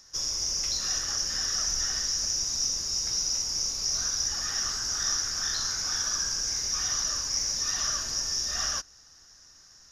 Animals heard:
Gray Antbird, Mealy Parrot